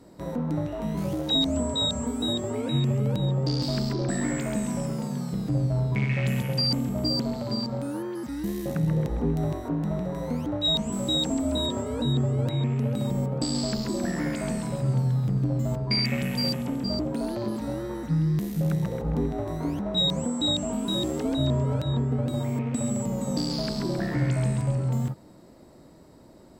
Alien bleep music - 15.12.2015
A bunch of weird and hopefully interesting noises.
Created using the Korg Electribe 2 synthesis engine with alot of modulations and asynchron patterns.
Post-processing in Cubase
It's always nice to hear what projects you use these sounds for.
One more thing. Maybe check out my links, perhaps you'll find something you like. :o)
60s, alien, beep, bleep, blip, bloop, comedic, electronic, evolving, experimental, funny, modulated, noise, organic, radiophonic, retro, ScienceFiction, sci-fi, SFX, soundscape, space, spacey, strange, synth, weird